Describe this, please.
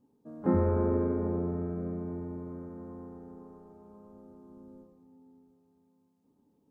A quiet slow phrase expressing loss.
lost, loss, sorrow, defeated, melancholy